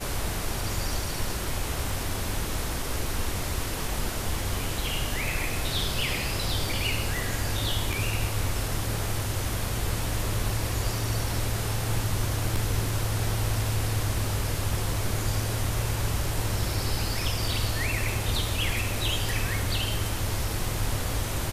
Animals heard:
Black-headed Grosbeak, Orange-crowned Warbler